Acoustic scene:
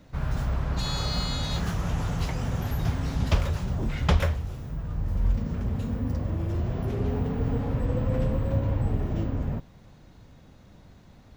bus